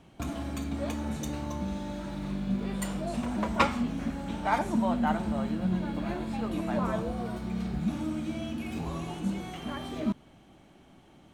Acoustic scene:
crowded indoor